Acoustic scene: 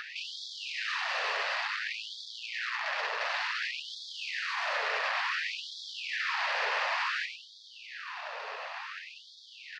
street